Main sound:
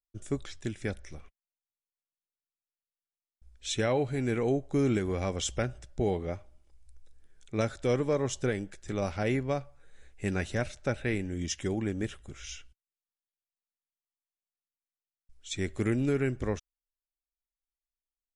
speech